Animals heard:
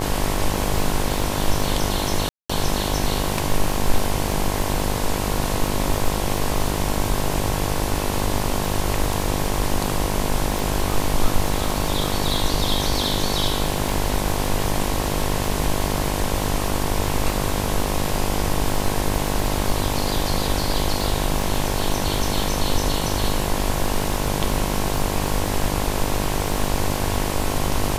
American Crow, Ovenbird